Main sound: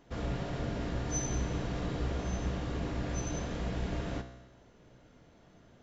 fan